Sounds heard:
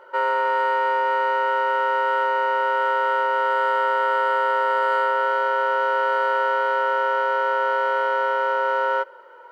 wind instrument and woodwind instrument, musical instrument, music